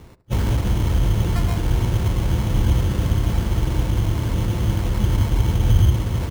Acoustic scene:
car